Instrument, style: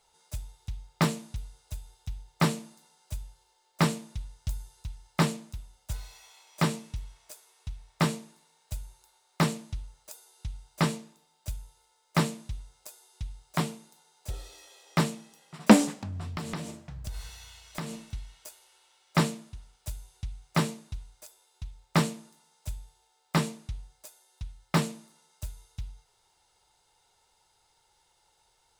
drum kit, rock